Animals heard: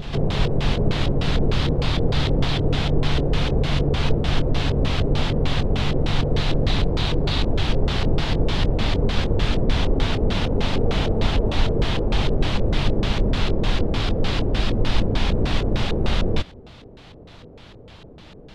Dark-eyed Junco, Ovenbird